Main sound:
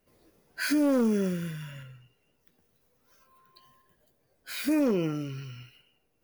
sigh